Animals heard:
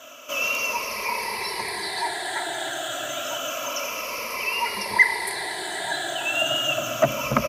Blue-naped Mousebird